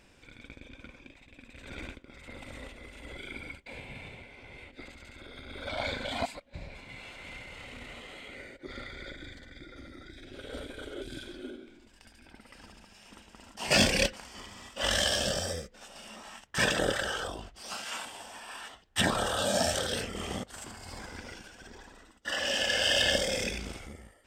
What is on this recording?
I am not looking to be credited at all it's just pure interest. I do this for fun. I did this with my mouth and pitched it down 3 semitones. No other effects were used.